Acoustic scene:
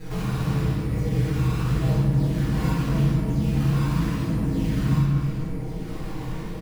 bus